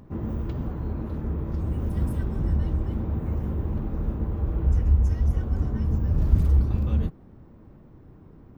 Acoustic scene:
car